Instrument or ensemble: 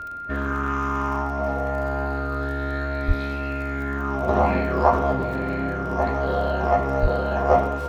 didgeridoo